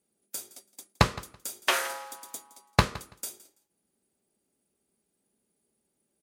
Reggae drum loops
loops, reggae, drum